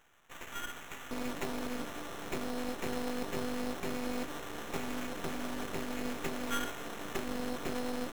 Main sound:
slide rail